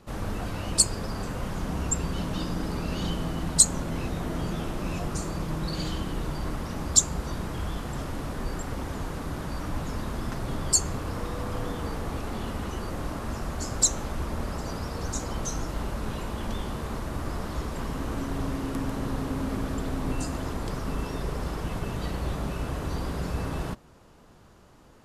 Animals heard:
Rufous-capped Warbler